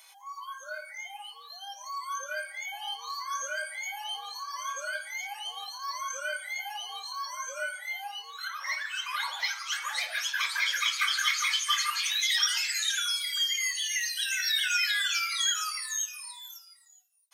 Song Thrush processed
A little snip of Reinsamba's great Song Thrush recording - repitched, noise-filtered, convolution verb added, some delay...enjoy.
birdsong, processed, remix, thrush